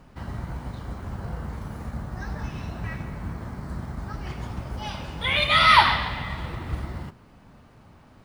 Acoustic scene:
park